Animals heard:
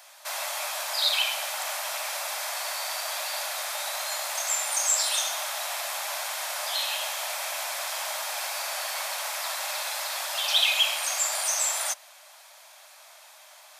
Black-and-white Warbler, Black-throated Green Warbler, Eastern Wood pewee, Ovenbird, Red-eyed Vireo